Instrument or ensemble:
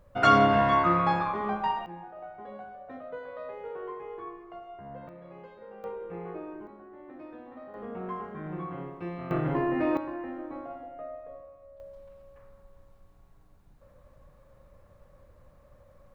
solo piano